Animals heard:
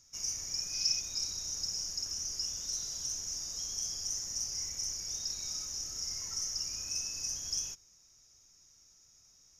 Barred Forest-Falcon, Dusky-capped Flycatcher, Dusky-capped Greenlet, Hauxwell's Thrush, Piratic Flycatcher, Undulated Tinamou